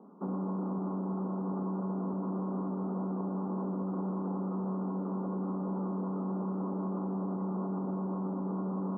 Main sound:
pump